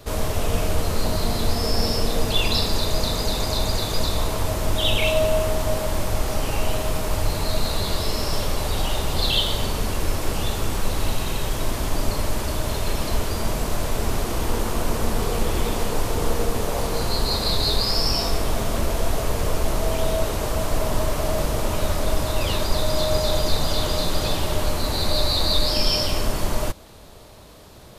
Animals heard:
Black-throated Blue Warbler, Ovenbird, Red-eyed Vireo, Winter Wren